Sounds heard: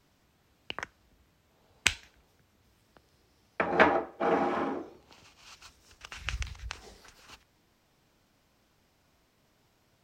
footsteps